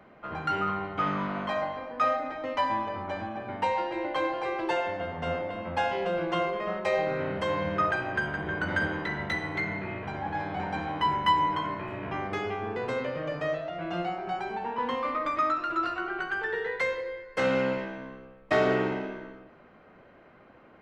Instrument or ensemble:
solo piano